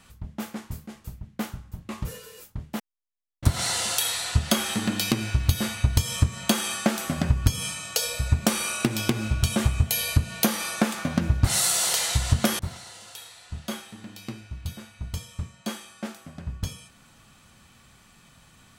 Three quick samples of the Gear One MK1000 on kick (+ a single Audio Technica AT2020 overhead on the rest of the kit). Recorded straight into a Tascam US-1800 in a lousy room with a less-than-optimal 22" Mapex kick drum. Each quick loop / snippet is 1) presented in mono / processed with compression and some EQ (mostly a 6dBish scoop at around 300Hz on the MK1000 and 80hz rolloff on the 2020 with about 5dB less on the MK1000 than the 2020), then 2) presented EXACTLY as recorded / NO processing at all save normalization, MK1000 panned hard left channel, AT2020 panned hard right. The first two samples are the MK1000 in the resonant head cutout, the third is the MK1000 positioned about 4" from the head and just about 2" from dead center of the drum.